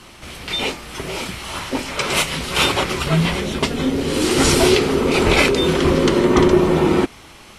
24.01.2011: about 19.00. inside the fast tramway number 12 between two tram stops. buzzing of engine, beeping of broken validating machine, clicks and scraps made by people. Poznan on Roosvelta street.
beeping, scraping, scrape, tramway, clicks, validating-machine, field-recording, people, inside